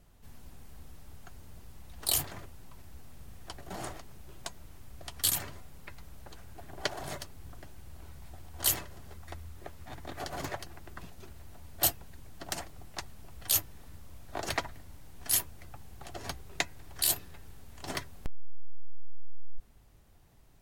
The small dial to adjust gauge backlight brightness on a Mercedes-Benz 190E, shot from the passenger seat with a Rode NT1a. This dial uses a spring-resistor, so what you hear is a needle sliding against an internal spring.
mercedes, rode, field-recording, car, interior, tta, benz, zoom, switch